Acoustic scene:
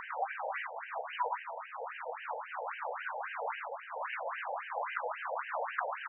park